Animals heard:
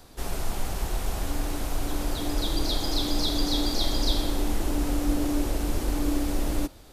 Ovenbird